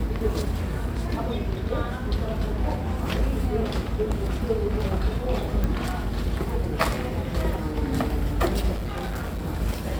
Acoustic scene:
residential area